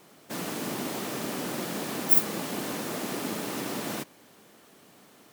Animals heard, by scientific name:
Pseudosubria bispinosa